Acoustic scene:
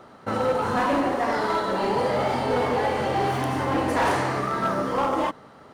crowded indoor